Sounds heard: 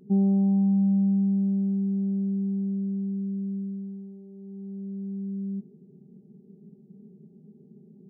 bass guitar, guitar, plucked string instrument, musical instrument, music